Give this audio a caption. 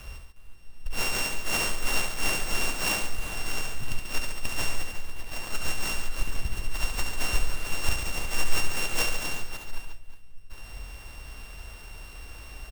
Rubbing palms
Rubbing the palms without any cream. TASCSM DR-05 + Panasonic WM-61